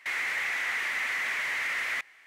Analogue white noise BP filtered, center around 2kHz
Doepfer A-118 White Noise through an A-108 VCF8 using the band-pass out.
Audio level: 4.5
Emphasis/Resonance: 9
Frequency: around 2kHz
Recorded using a RME Babyface and Cubase 6.5.
I tried to cut seemless loops.
It's always nice to hear what projects you use these sounds for.
analog, analogue, bandpass, BP, electronic, Eurorack, filter, filtered, generator, loop, modular, noise, recording, short, synth, synthesizer, wave, waveform, white-noise